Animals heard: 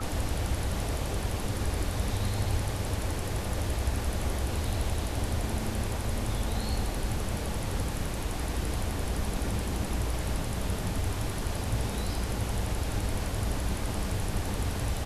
Eastern Wood-Pewee